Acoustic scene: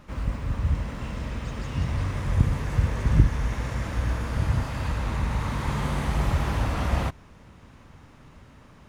street